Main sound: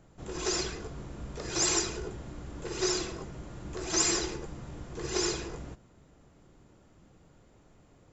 slide rail